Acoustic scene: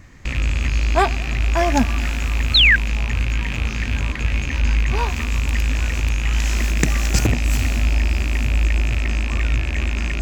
car